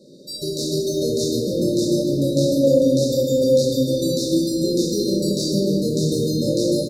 200 bpm-ed stupid loop (8bit style) originaly made for hardtek